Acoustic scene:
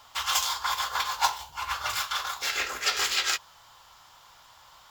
restroom